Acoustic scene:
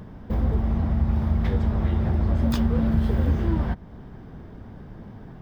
bus